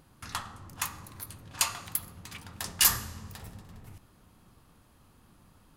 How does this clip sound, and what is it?
Door - Metal Grate, Lock/Unlock
Lock/Unlocking a metal grate with key.
Recorded on a Zoom H4n recorder.
door, field-recording, grate, key, lock, metal, unlock